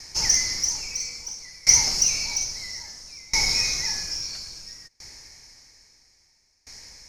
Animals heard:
Black-tailed Trogon, Gray-fronted Dove, Hauxwell's Thrush